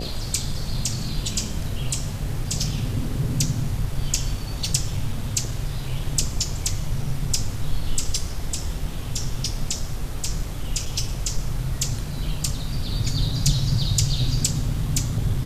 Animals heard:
Ovenbird, Red-eyed Vireo